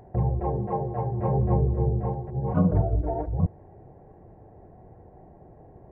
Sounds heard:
organ, keyboard (musical), musical instrument, music